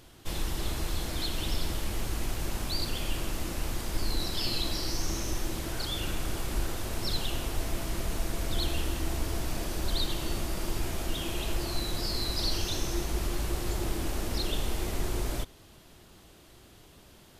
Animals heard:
Black-throated Blue Warbler, Black-throated Green Warbler, Ovenbird, Red-eyed Vireo